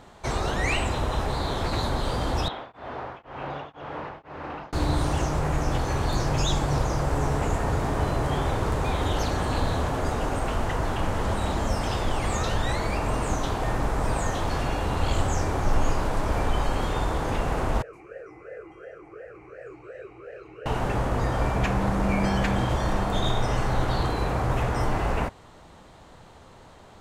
windy porch morning A
Breezy morning on my old porch. Highway noise, birds, and windchimes. Recorded with a Rode NT4 Mic into a Sound Devices Mixpre preamp into a Sony Hi-Md recorder. Transferred Digitally to Cubase For Editing.
austin, traffic, city, birds, chimes